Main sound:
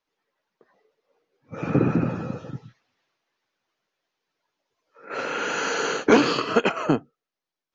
cough